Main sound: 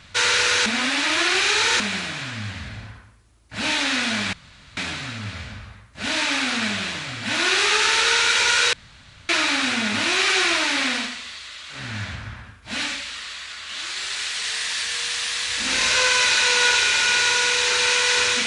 power drill